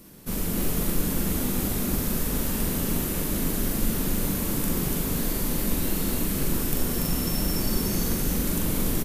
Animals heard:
Black-throated Green Warbler, Eastern Wood pewee